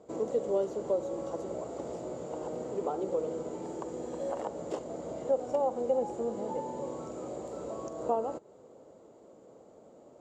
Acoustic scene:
cafe